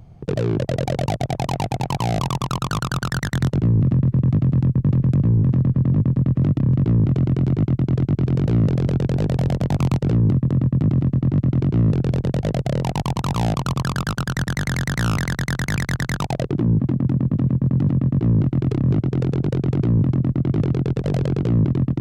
Acid sound for sampling, recorded with Roland TB-03
Acid, Psychedelic, Experimental, Mental, TB-03